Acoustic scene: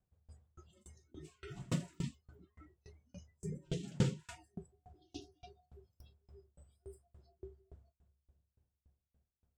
bus